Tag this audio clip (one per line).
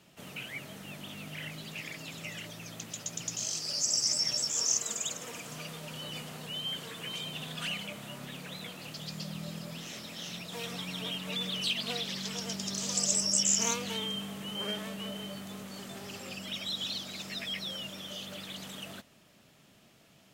Green-woodpecker
spring
Chaffinch
ambiance
mediterranean-forest
Cuckoo
bees
Alentejo